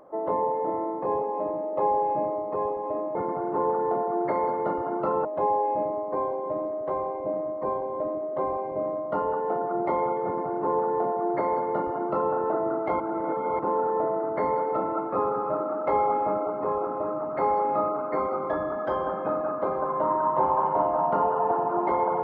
A short melody made using josefpres' Dark Loops samples.
This is a haunting yet peaceful melody. I imagine someone returning to the surface after a nuclear war, just for their geiger counter to bark up at them, in the barren wasteland that once used to be a bright, sprawling city just a few hours ago.